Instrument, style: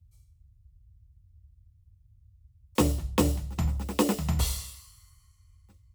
drum kit, hiphop